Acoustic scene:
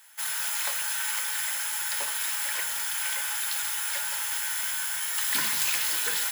restroom